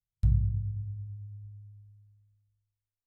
Frame drum oneshot RAW 17
Recording of a simple frame drum I had lying around.
Captured using a Rode NT5 microphone and a Zoom H5 recorder.
Edited in Cubase 6.5
Some of the samples turned out pretty noisy, sorry for that.
deep, drum, drumhit, drum-sample, frame-drum, hit, low, oneshot, perc, percussion, raw, recording, sample, simple, world